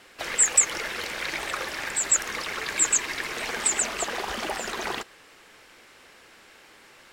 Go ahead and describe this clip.
Cuerda de Majaltovar - Agua :: Majaltovar line - Water creek
En primer plano el sonido de un pequeño arrollo de montaña, canta un Trepador Azul y después un Herrerillo Común.
In the foreground the sound of a small mountain creek, sings a Eurasian nuthatch and then a Eurasian blue tit.
Grabado/recorded 20/07/14
ZOOM H2 + SENNHEISER MKE 400
nuthatch, herrerillo-comun, trepador-azul, brook, naturaleza, agua, Spain, stream, La-Adrada, mountain, arroyo, pajaros